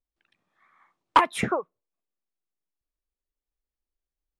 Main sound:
sneeze